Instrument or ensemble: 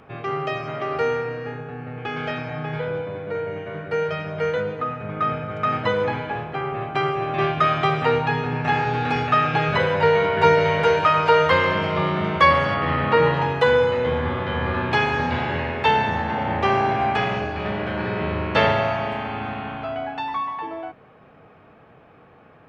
solo piano